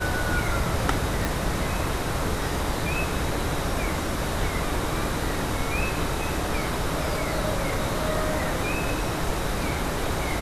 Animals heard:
Yellow-backed Oriole